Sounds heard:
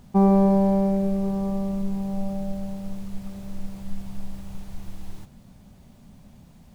bowed string instrument, musical instrument, music